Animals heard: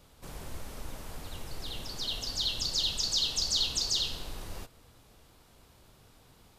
Ovenbird